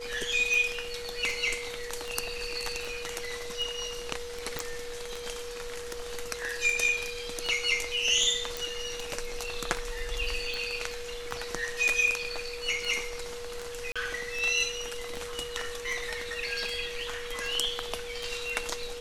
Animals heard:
Apapane, Iiwi